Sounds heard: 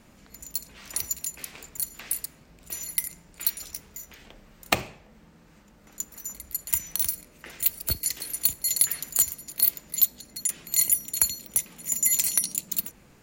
footsteps, keychain, light switch